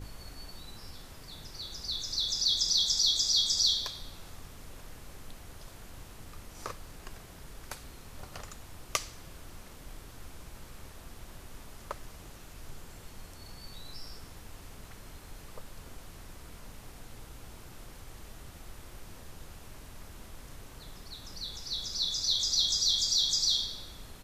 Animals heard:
Black-throated Green Warbler, Ovenbird